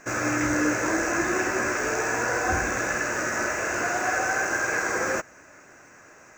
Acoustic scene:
subway